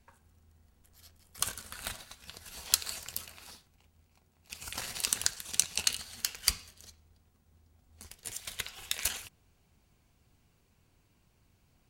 Plastic wrapping being dragged over a wooden board. There are at least
ten movements after each other, faster and slower. Recorded with a Mono
directional microphone. Not processed.